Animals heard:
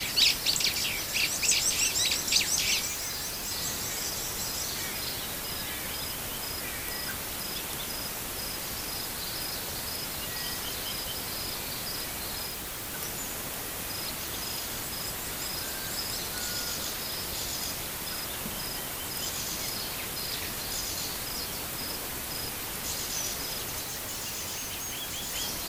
Red-cheeked Cordonbleu, White-browed Sparrow-Weaver